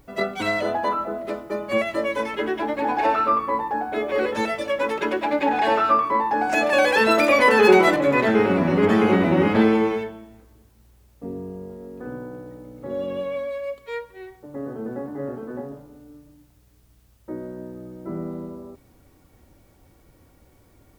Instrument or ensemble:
accompanied violin